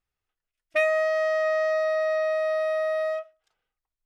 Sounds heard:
wind instrument and woodwind instrument, musical instrument, music